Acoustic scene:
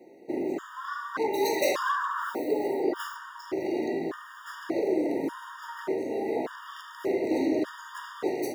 cafe